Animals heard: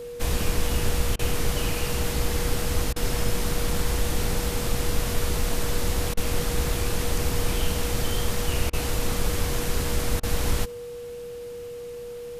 Black-throated Green Warbler, Scarlet Tanager